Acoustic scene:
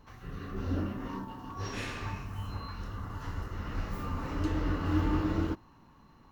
elevator